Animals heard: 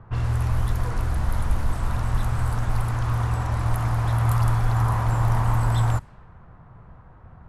Golden-crowned Kinglet, Red-winged Blackbird, Song Sparrow